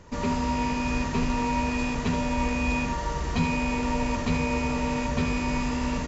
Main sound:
slide rail